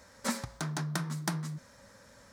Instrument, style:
drum kit, afrocuban